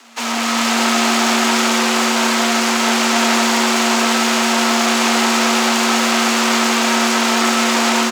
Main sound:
fan